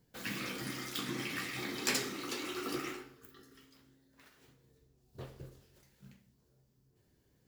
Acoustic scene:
restroom